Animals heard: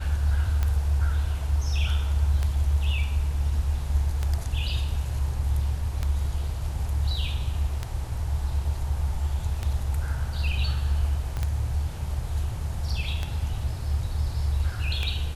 American Crow, Red-eyed Vireo